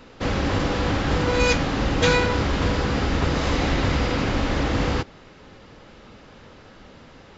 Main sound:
slide rail